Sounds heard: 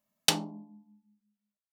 snare drum, drum, percussion, musical instrument, music